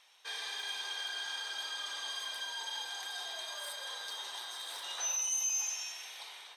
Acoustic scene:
subway station